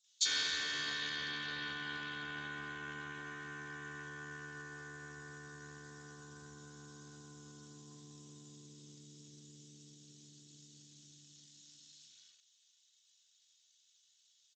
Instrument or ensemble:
harpsichord